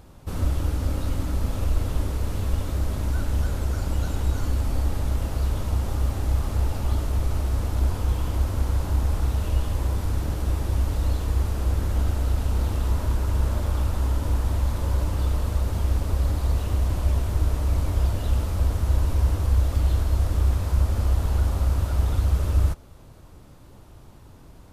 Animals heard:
American Crow, Black-and-white Warbler, Black-throated Green Warbler, Red-eyed Vireo